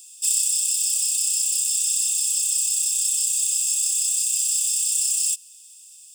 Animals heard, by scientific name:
Mecopoda elongata